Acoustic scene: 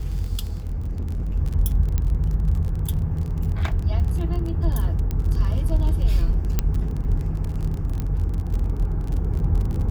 car